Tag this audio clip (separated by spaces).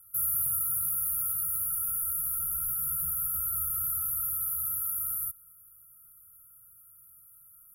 electronic experimental sound-art